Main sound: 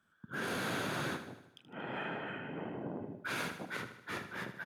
sniff